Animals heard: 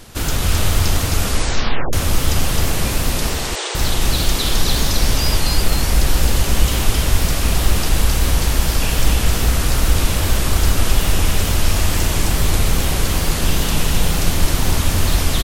Black-throated Green Warbler, Eastern Chipmunk, Ovenbird, Red-eyed Vireo